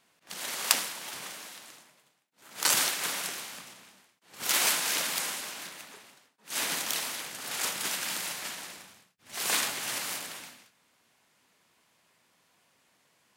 Leave reed rustle
Wind rustling leave / reed
reed, nature